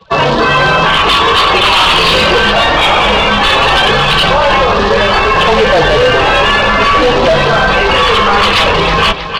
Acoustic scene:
cafe